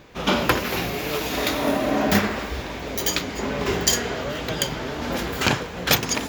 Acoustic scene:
restaurant